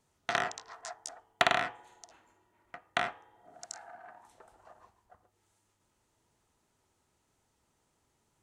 essen mysounds mirfat
Essen, germany, mysound, object